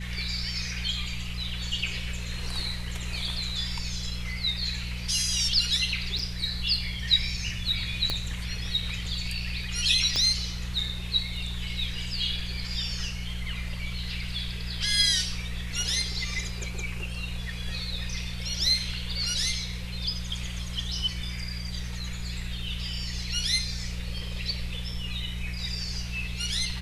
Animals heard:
Apapane, Hawaii Akepa, Hawaii Amakihi, Iiwi, Red-billed Leiothrix, Warbling White-eye